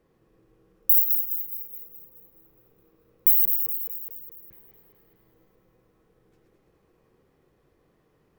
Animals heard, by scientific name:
Isophya obtusa